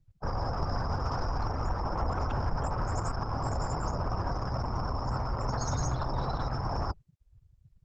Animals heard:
Black-capped Chickadee